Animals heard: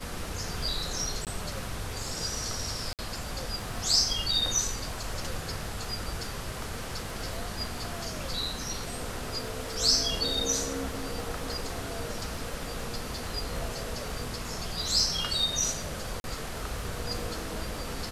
Orange-billed Nightingale-Thrush, Rufous-tailed Hummingbird